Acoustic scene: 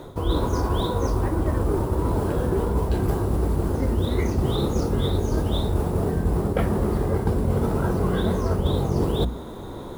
residential area